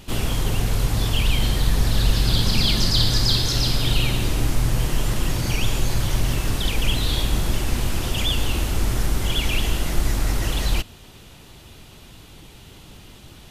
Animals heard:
Blue-headed Vireo, Brown Creeper, Ovenbird, Red-eyed Vireo, Unknown